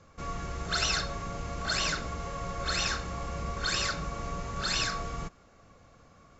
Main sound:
slide rail